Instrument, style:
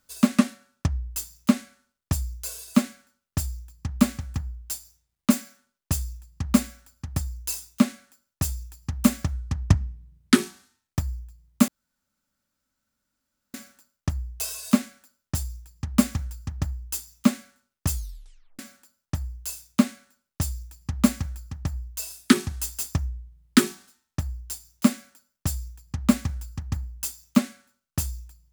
drum kit, funk